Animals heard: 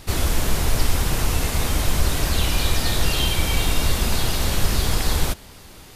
Hermit Thrush, Ovenbird